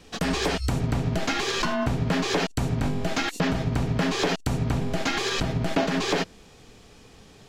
VST slicex combination + FL studio sequencer + db glitch effect vst
+ a hit hat (amen break) additional